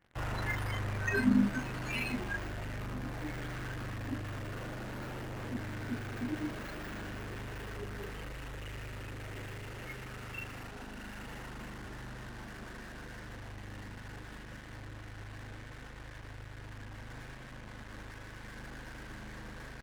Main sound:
lawn mower